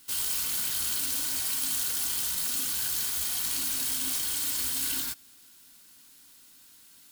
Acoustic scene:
restroom